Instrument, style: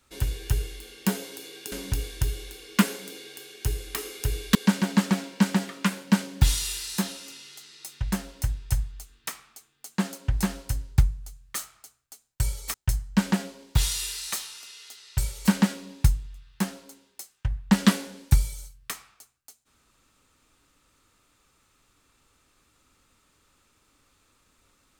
drum kit, rock